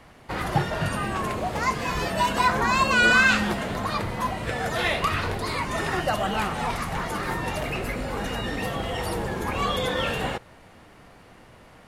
Recording with my Zoom H4next.
It was a beautiful Sunday afternoon at Zhongxing Children Park.